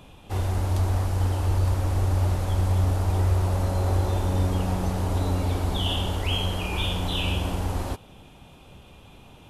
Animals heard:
Scarlet Tanager